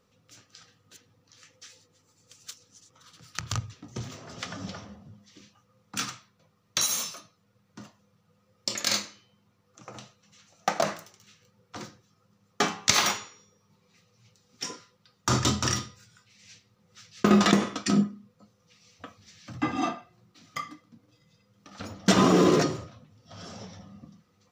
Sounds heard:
cutlery dishes, footsteps, wardrobe drawer open close